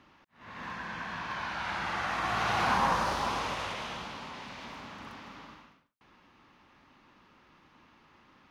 A passing car with appr. 100 km/h on a wet road